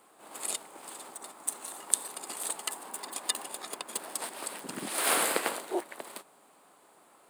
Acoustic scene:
street